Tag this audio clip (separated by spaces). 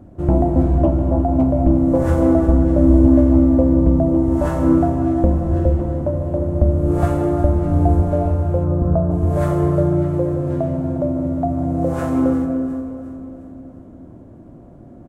emotional chill